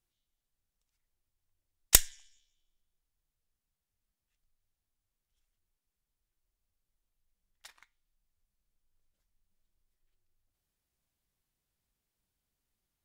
S&W M&P®9 M2.0™ handling (actual: room)
This is the M&P®9 M2.0™ (Military and Police) from Smith & Wesson, it's a recent updated 2017 pistol from the same company that made the famous .44 revolver from "Dirty Harry". Now they make lighter 9mm polyer striker fire handguns (as in no hammer to cock back) that a lot of people use including some US police departments, LAPD (phasing out), DEA; even champion world class shooter Jerry Miculek uses a slightly modified variant. It's also a popular choice for personal protection among other boring regular people.
These sounds are recorded differently from other offerings: echo room style. I think there's enough gun handling sounds recorded in a crystal clear sound booth. Not all gun fights are clean and outdoors. Sometimes you're doing a short film action sequence inside a tight house that usually has some reverb and your slide releases and reloads with no echo as you hear people yelling down hallways, it can sound out of place.
reload, tactical, wesson, polymer, smith, handgun, magazine, gun, cock, reverb, room, smith-and-wesson, pistol, weapon